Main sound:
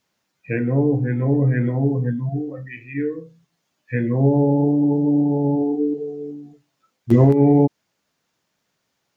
cough